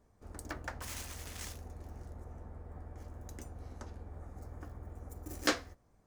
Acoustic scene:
kitchen